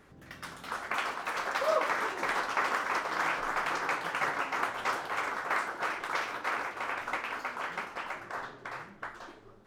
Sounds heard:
applause, human group actions